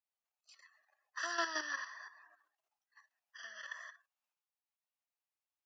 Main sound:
sigh